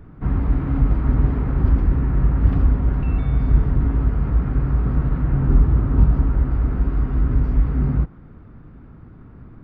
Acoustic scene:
car